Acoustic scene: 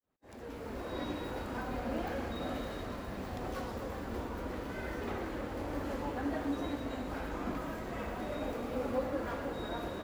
subway station